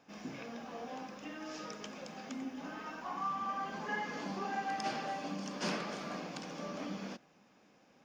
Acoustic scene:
cafe